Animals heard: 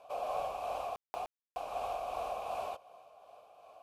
Hawaii Amakihi